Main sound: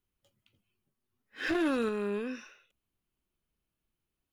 sigh